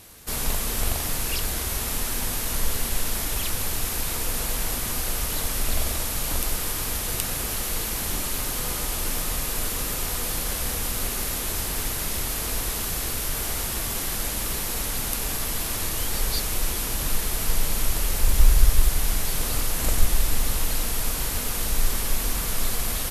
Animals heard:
Hawaii Amakihi, House Finch